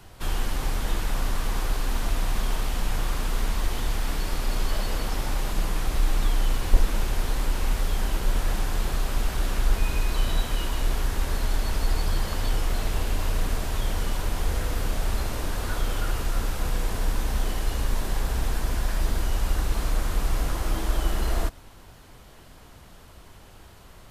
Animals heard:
Hermit Thrush, Red-winged Blackbird, Yellow-rumped Warbler